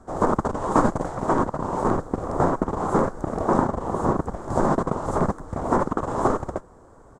Walking in the snow. Quiet surroundings. Rather rhythmic.
rhythm, snow, winter, walking, dynamic